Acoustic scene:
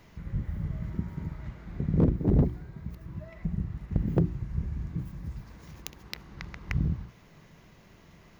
residential area